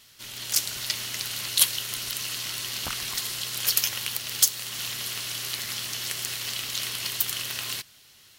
Frying bacon in a pan.
sizzling, sizzle, food, cholesterol, griddle, oil, grease, sausage, kitchen, cooking, stove, bacon, pan, frying